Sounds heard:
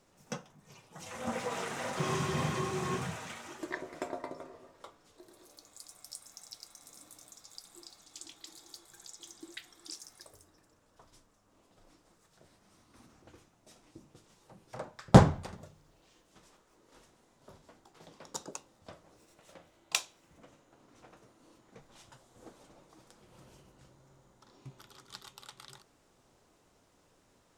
door open close, footsteps, keyboard typing, light switch, running water, toilet flushing